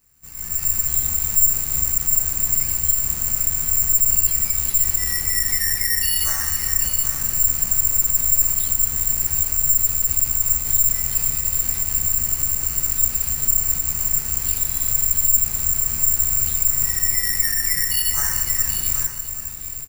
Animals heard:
Black-throated Green Warbler, Blue-headed Vireo, Wood Thrush